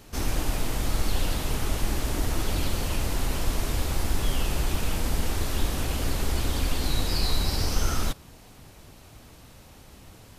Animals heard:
Black-throated Blue Warbler, Red-eyed Vireo